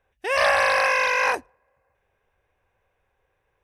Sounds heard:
screaming, human voice